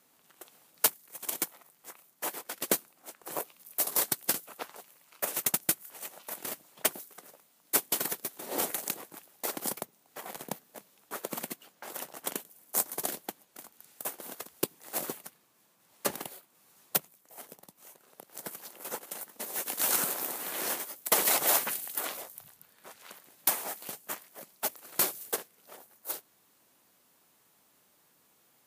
Snow and shovel
Different snow sounds, footsteps shovel and more
cold, footsteps-in-snow, shovel, snow, snow-sounds, winter